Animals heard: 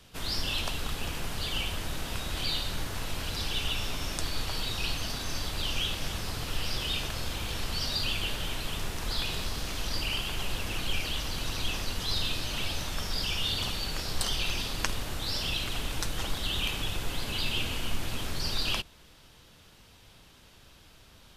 Indigo Bunting, Ovenbird, Red-eyed Vireo